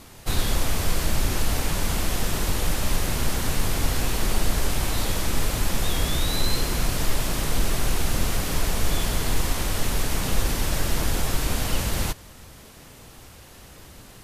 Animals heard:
Blue-headed Vireo, Eastern Wood pewee